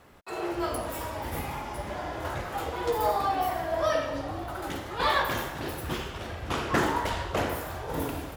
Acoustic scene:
restaurant